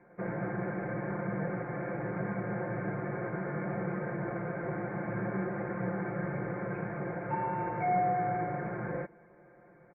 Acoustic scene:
elevator